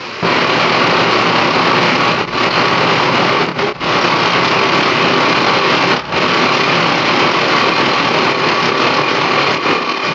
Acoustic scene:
kitchen